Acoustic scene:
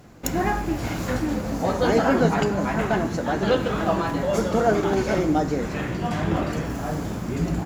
restaurant